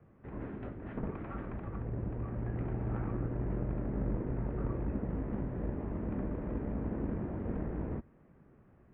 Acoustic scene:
bus